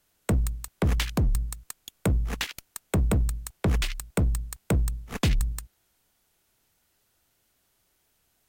85bpm fx A+B Pattern
85bpm, beat, cheap, distortion, drum, drum-loop, drums, engineering, loop, machine, Monday, mxr, operator, percussion-loop, PO-12, pocket, rhythm, teenage